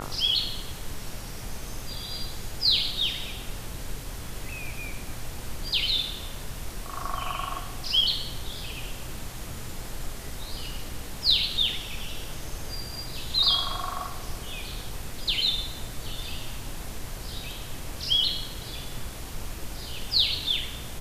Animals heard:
Black-throated Green Warbler, Blue-headed Vireo, Hairy Woodpecker, Red-eyed Vireo, Unknown